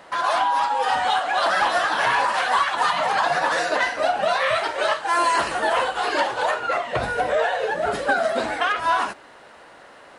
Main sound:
laughter